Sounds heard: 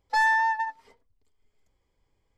wind instrument and woodwind instrument, musical instrument, music